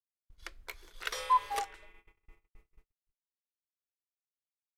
Cuckoo Clock, Single, A
Raw audio of an antique cuckoo clock chirping at the half-hour. The recorder was held about 15cm away from the clock.
An example of how you might credit is by putting this in the description/credits:
The sound was recorded using a "H1 Zoom recorder" on 22nd July 2017.
clock, cuckoo, strike, time